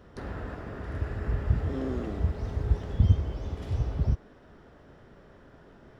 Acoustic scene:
street